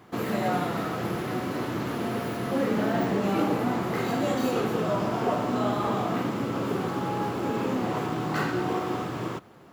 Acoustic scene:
crowded indoor